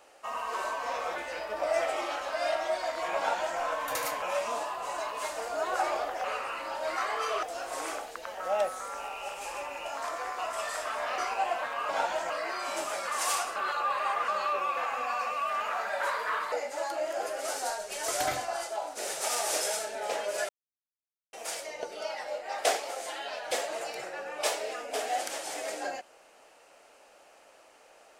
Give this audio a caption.
bar with opera
The sound is like in a bar in Spain with background a man singing opera like a radio.
bar, people